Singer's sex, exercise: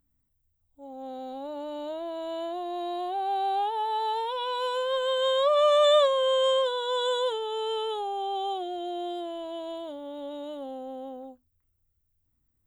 female, scales